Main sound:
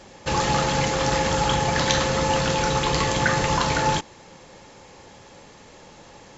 pump